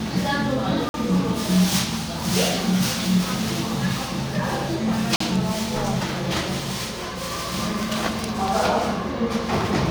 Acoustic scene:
crowded indoor